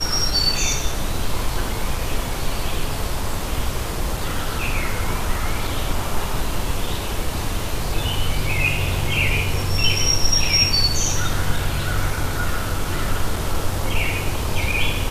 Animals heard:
American Crow, American Robin, Black-throated Green Warbler, Red-eyed Vireo, Veery